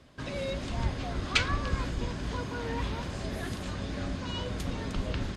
capemay ferry barlong
An empty bar from the starboard deck on the Cape May-Lewes Ferry heading south recorded with DS-40 and edited in Wavosaur.
boat, field-recording, new-jersey, ocean